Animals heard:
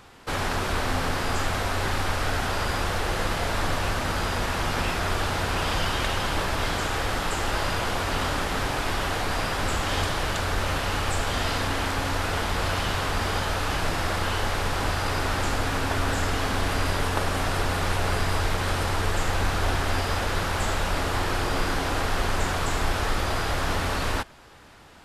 Rufous-capped Warbler